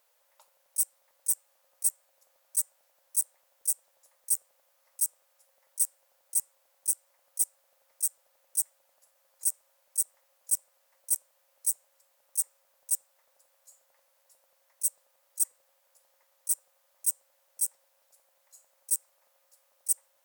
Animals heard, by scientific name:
Eupholidoptera garganica